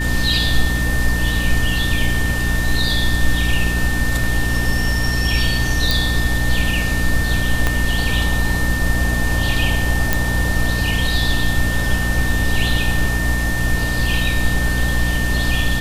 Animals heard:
Black-throated Green Warbler, Blackburnian Warbler, Blue-headed Vireo, Red-eyed Vireo